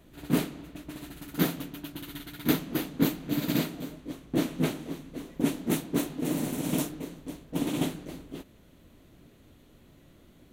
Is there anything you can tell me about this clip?
April 24 8pm Bergen, Norway. Boy's Marching Band through the city centre by the water. Sun has still not set. Fine mist of rain falling around us.